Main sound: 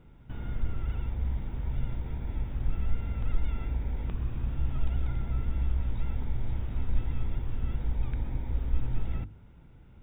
mosquito